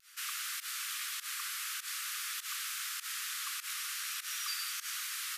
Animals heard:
Black-throated Green Warbler